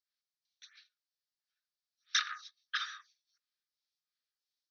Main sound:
cough